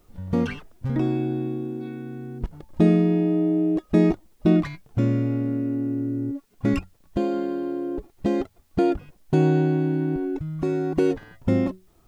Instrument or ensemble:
acoustic guitar